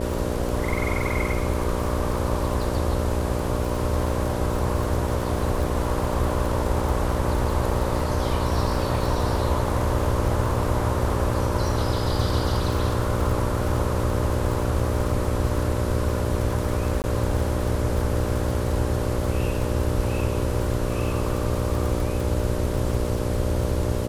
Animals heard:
Common Yellowthroat, Great Crested Flycatcher, Northern Waterthrush